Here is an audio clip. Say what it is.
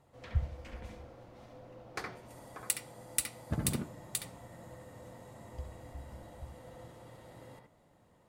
Starting Stove
Starting up my gas stove.
burner, ignition, starter